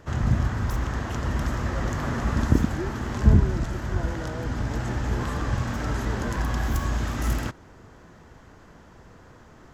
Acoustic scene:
street